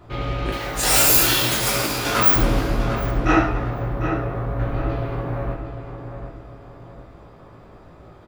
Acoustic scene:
elevator